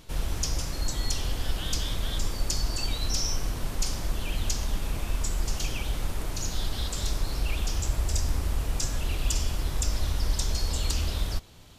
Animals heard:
Black-capped Chickadee, Black-throated Green Warbler, Ovenbird, Red-eyed Vireo